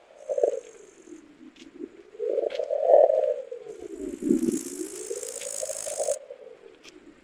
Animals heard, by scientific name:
Tettigonia cantans